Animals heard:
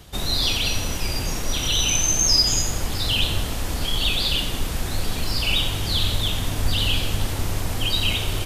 Black-throated Green Warbler, Eastern Wood pewee, Red-eyed Vireo